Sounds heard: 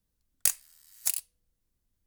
camera, mechanisms